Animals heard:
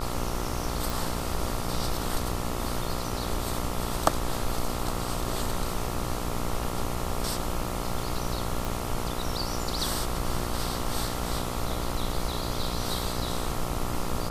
Magnolia Warbler, Ovenbird